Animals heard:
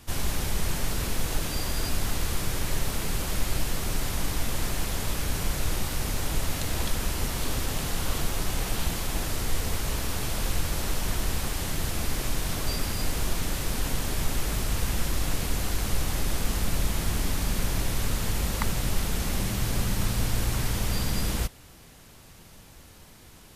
Black-throated Green Warbler